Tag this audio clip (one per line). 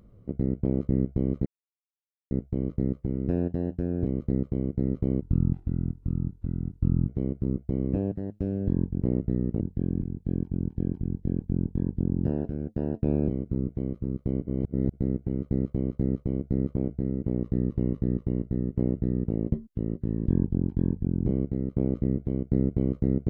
120
Bass
beat
blues
bpm
Chord
Do
HearHear
loop
rythm